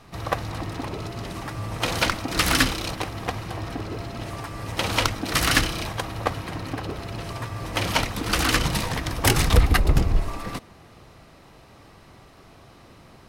Printer, Very Close, A
A raw recording of a MultiXPress X7400GX printer. The recorder was placed on the output board where the paper leaves the machine. As such, it picks up the vibrations of the machine significantly, making it appear louder.
An example of how you might credit is by putting this in the description/credits:
The sound was recorded using a "H1 Zoom V2 recorder" on 22nd September 2016.